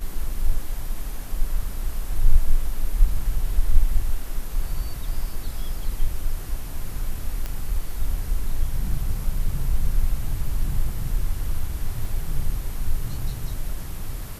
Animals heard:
White-crowned Sparrow